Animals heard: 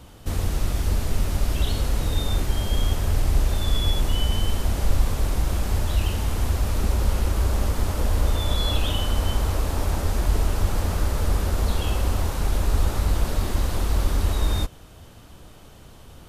Black-capped Chickadee, Red-eyed Vireo